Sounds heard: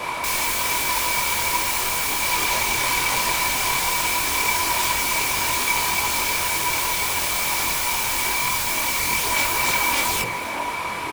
waves and surf, ocean, water